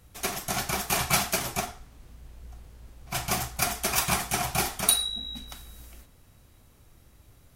person typing on typewriter
Unpacking my brailer and putting paper in, then typing.
education, prep, preparations, school, type, typing, unpack, work, writing